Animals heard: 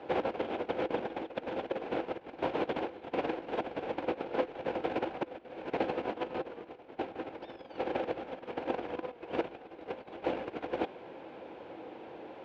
Hawaiian Hawk, Warbling White-eye